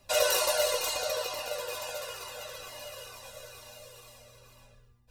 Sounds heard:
hi-hat, cymbal, percussion, musical instrument, music